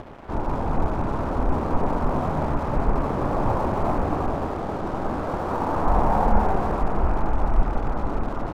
сars driving dirt 1
Cars driving on a dirt. Early spring. Oktyabrskiy bridge.
Recorded 31-03-2013.
XY-stereo.
Tascam DR-40, deadcat.
city, dirt, rumble, slush